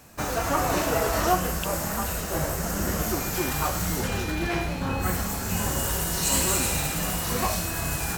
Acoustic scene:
cafe